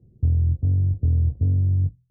Modern Roots Reggae 13 078 Gbmin Samples